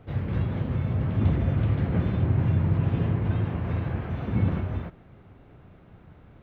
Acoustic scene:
bus